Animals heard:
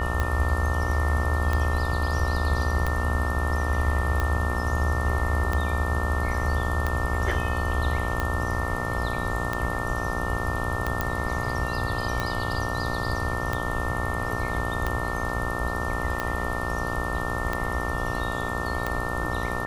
Common Yellowthroat, Gray Catbird, Wood Thrush